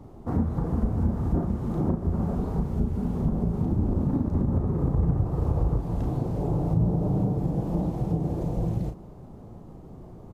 thunder ontop Pinnacle Mt
Two distinct claps of thunder. The THIRD clap was a once in a lifetime capture as the lightning can be distinctly heard as it splits the nearby air. I recorded this in Flat Rock North Carolina atop Pinnacle Mountain. I've geotagged the location.